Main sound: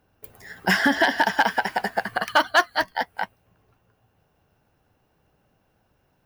laughter